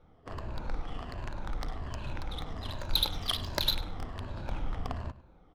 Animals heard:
Ovenbird, Red-eyed Vireo